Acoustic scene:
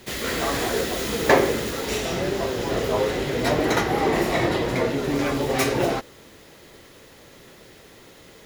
crowded indoor